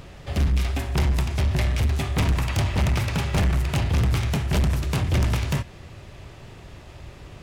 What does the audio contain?
This is a multi-ethnic percussion loop designed to be cut-and-pasted in order to provide a variable drum backing track. The loop uses percussion instruments from a variety of cultures. A Native American shaman drum marks the beat, and serves as a cue for cutting the loop into sections. Each section is unique, providing different patterns of beats. Enjoy!